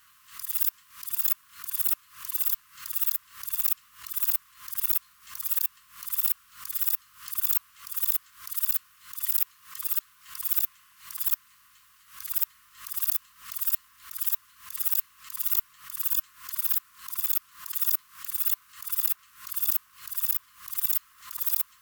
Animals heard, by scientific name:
Platycleis albopunctata